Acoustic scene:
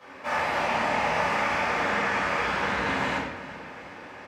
street